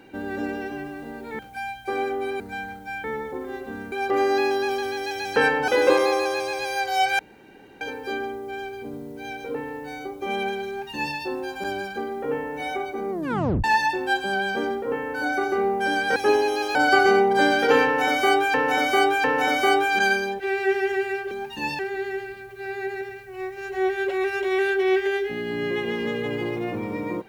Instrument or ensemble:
accompanied violin